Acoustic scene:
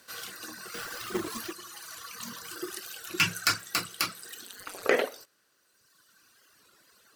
restroom